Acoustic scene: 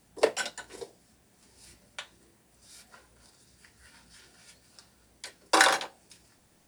kitchen